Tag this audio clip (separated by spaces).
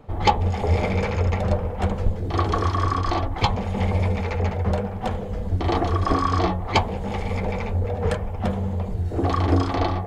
field-recording mechanical new-mexico water water-pump windmill windpump